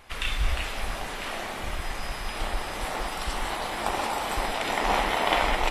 22.08.2010: about 22.10. crossroads of Czajcza and Powstancza streets in Poznan. the suitcase sound.